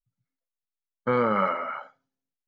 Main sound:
sigh